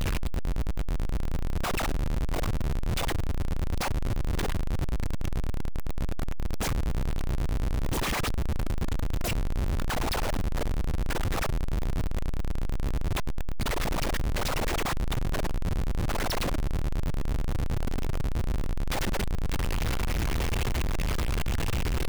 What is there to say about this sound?
This sound is a really slippery one. It consists of two saw tooth waveforms set in different pulse lengths, the audio out is then fed straight into the filter section of the subtractor. LFO 1 controls the filter as well. Another subtractor uses it's LFO to control the FM amount on Subtractor 1.